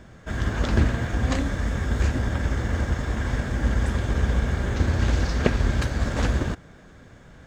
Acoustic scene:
residential area